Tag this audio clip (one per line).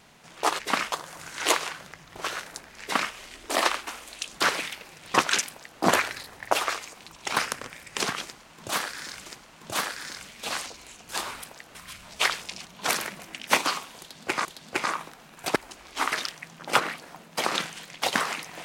boots
footsteps
mud
muddy
mud-squish
natural
natural-sounds
sound
sound-clip
sound-design
sound-effect
walking